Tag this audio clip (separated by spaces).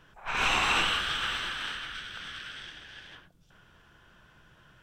animal cat dragon processed voice